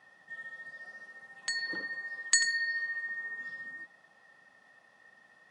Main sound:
doorbell